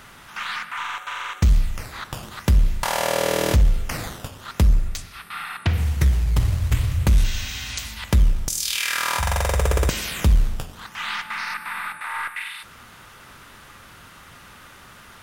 Glitch Drum loop 9e - 8 bars 85 bpm
Loop without tail so you can loop it and cut as much as you want.
drum, drum-loop, drums, electronic, glitch, groovy, loop, percussion, percussion-loop, rhythm